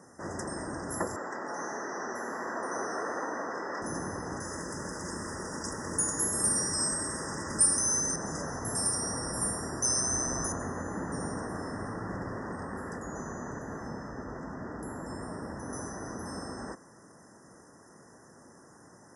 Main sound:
bell